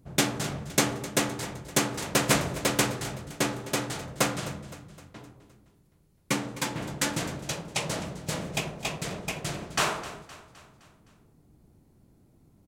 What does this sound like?
Hitting a metal vent with claves.